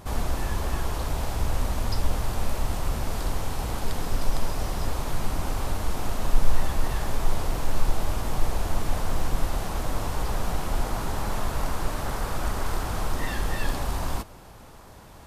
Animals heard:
Blue Jay, Yellow-rumped Warbler